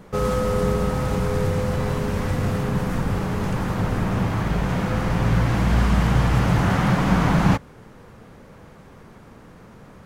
Recording of the churchbell of Desteldonk striking 4PM. Typical sounds you hear in the recording is the distant traffic, and the occasional heavy transport passing by. This church lies very close to the R4 ringroad of Gent.
This recording was made with a Sanken CS3e on a Roland R-26.